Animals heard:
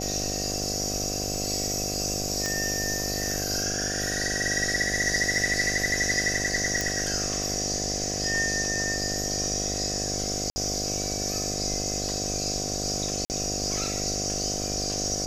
Cinnamon-throated Woodcreeper, Hauxwell's Thrush, unidentified bird